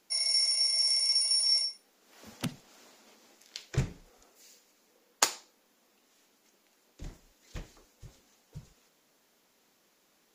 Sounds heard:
door open close, footsteps, light switch, phone ringing